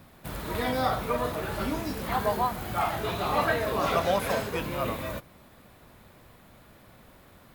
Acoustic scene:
crowded indoor